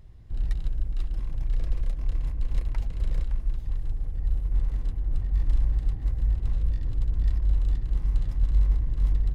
Interior car moving on cobblestones
Sound from the interior of a car moving on cobblestones
car, cobbletones, interior, moving